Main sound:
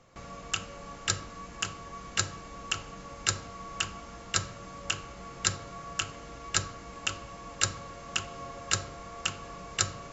valve